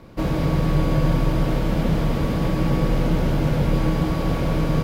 Turbine Room
This is the sound of my Sony Vaio's cooling fan. Just my Logitech USB mic turned around and pointed directly back at the computer, nothing else happening in the room. Then I ran it through Audacity. The basic track got a good dose of GVerb. This was the first of three tracks, and I gave it about 7/8s of full gain. Then I lowered the pitch almost all the way to the bottom and added that as a second track. I turned the gain up to the max on this track. Then I took another copy and shifted the pitch almost all the way up to give it a touch of electrical buzz, and added it as the third track, with the gain turned down a bit compared to the other two. The result is a lowly computer cooling fan pumped up until it becomes a big industrial fan or turbine.
fan, hum, industrial, industry, mechanical, turbine, whoosh